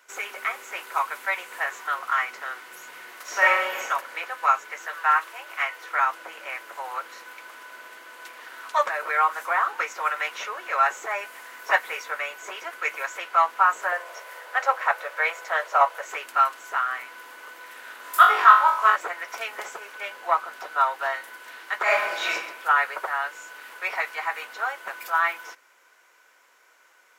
Landing sounds and Taxi messages
Plane lands, hostess gives the speech (1:07 - 2:44). Recording - Edirol R-09 internal mics. Fortunately they don't screen for nerds on planes (yet!
aircraft, cabin-noise, jet, aeroplane, field-recording, machines, plane, airplane, ambience